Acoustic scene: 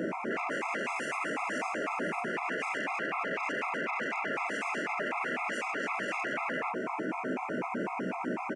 subway station